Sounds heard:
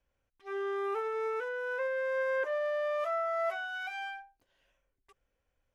wind instrument and woodwind instrument, musical instrument, music